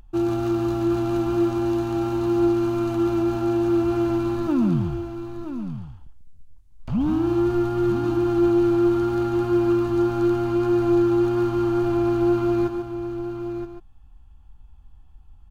Contact mic attached to coffee grinder. Recorded into H4N.
machine, whirring